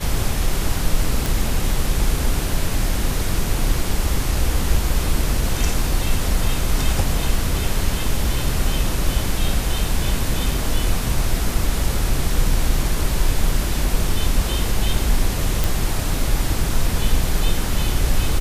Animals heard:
Red-breasted Nuthatch